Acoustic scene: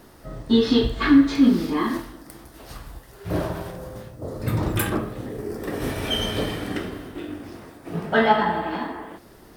elevator